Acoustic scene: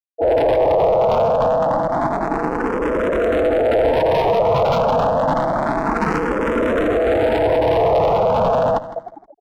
bus